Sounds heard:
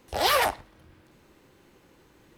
zipper (clothing), domestic sounds and home sounds